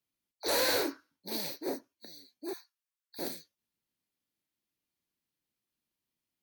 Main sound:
sniff